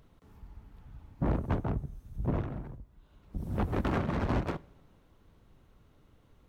Loud Wind
Loud, wind, outside